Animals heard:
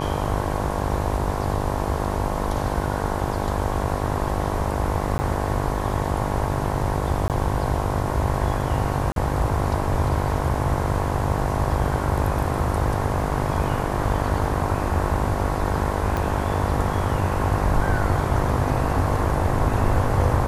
Blue Jay, unidentified bird